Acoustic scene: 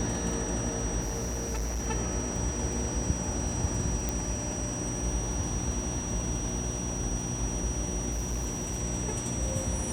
street